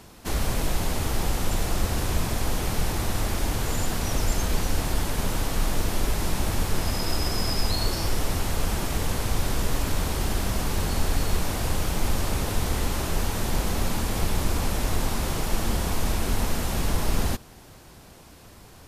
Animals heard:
Black-throated Green Warbler, Brown Creeper